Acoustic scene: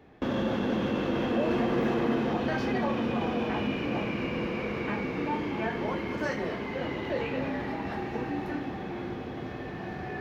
subway